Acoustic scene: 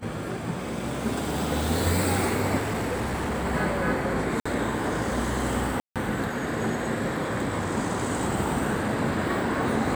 street